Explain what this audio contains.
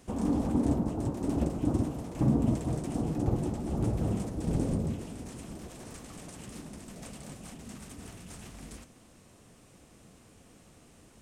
Thunder and Rain
Nature, Thunder